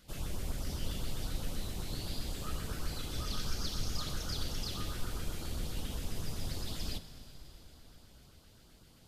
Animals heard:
American Crow, Black-throated Blue Warbler, Chestnut-sided Warbler, Ovenbird, Red-eyed Vireo